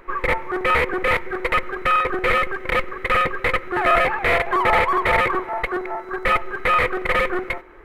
Screechy, metallic sound made on an Alesis micron.